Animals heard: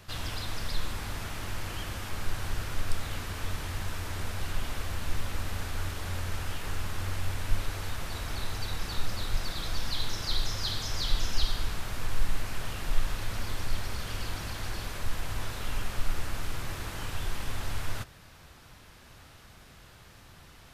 Ovenbird, Red-eyed Vireo